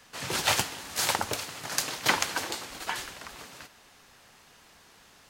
tree-falling-down-in-forrest
My father needed to cut a tree down in the back woods of his house so I took the opportunity to record the sound it made as it plumeted to the ground, and crashed among the other trees
Equipment used
AT875r mic plugged into a Zoom H4N with a blimp to shield from wind
Stay awesome guys!